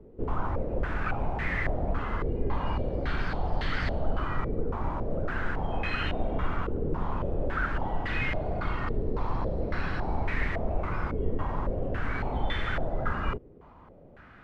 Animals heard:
American Crow, Blackburnian Warbler, Ovenbird, Pine Warbler, Rose-breasted Grosbeak, Scarlet Tanager, Wood Thrush